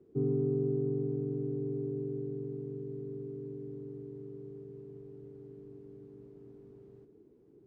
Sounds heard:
strum, guitar, plucked string instrument, musical instrument, music